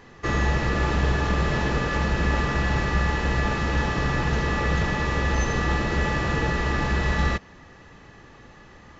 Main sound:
fan